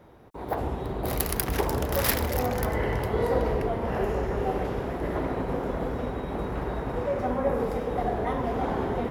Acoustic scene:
subway station